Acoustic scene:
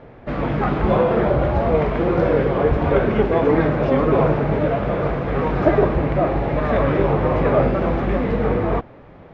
crowded indoor